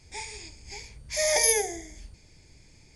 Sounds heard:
sigh, breathing, respiratory sounds, human voice